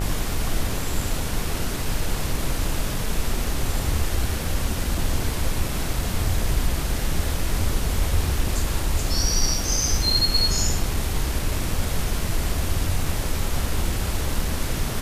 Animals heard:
Black-throated Green Warbler